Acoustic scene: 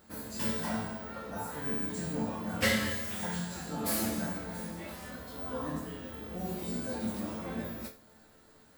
cafe